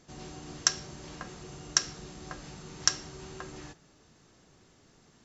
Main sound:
valve